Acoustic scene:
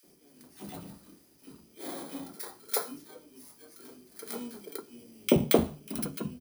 kitchen